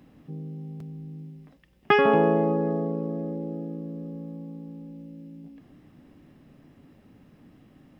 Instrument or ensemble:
electric guitar